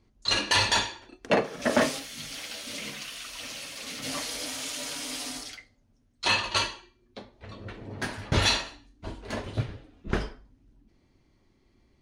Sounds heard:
cutlery dishes, running water